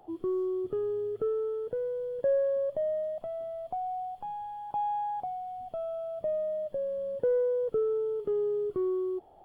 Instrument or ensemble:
electric guitar